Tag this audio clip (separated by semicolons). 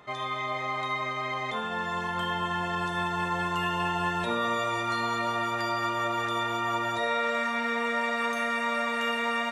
chords; melodic; spirit; harmony; angel; mysterious; ethereal; voices; soft